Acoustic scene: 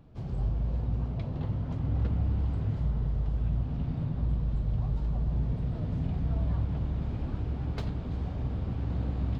bus